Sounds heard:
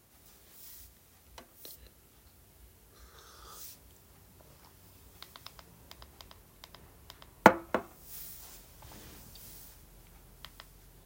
cutlery dishes